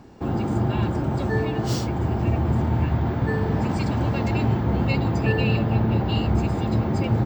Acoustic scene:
car